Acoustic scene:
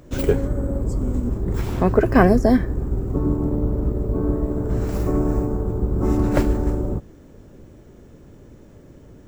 car